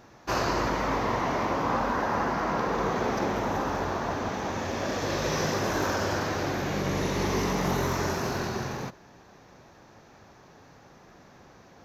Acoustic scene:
street